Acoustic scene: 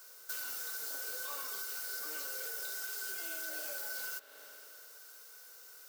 restroom